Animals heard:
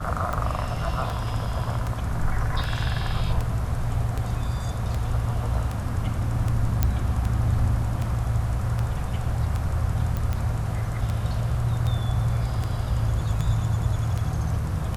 Common Grackle, Downy Woodpecker, Red-winged Blackbird, unidentified bird